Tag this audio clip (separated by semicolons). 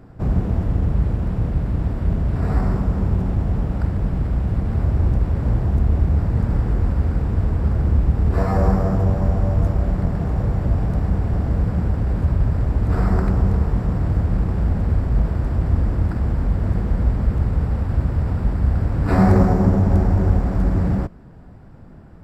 abandoned; animal; slaughter; slaughterhouse